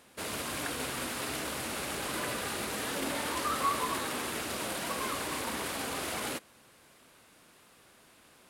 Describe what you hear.
04 Roma, Fontana di Trevi , water, crowd Selection
Roma, Fontana di Trevi , water, crowd.
27/03/2016 4:00 pm
Tascam DR-40, AB convergent.